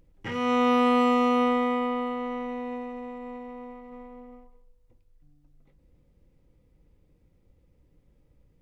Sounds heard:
bowed string instrument, musical instrument, music